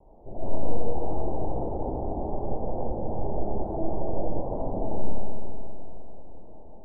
fpphone-rollclose
Toy pull-along phone moving along the floor, with the microphone attached, making a strange mechanical squawking noise.